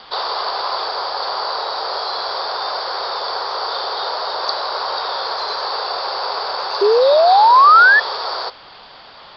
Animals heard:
Black-capped Chickadee, Cedar Waxwing